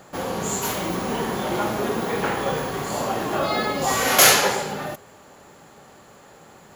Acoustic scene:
cafe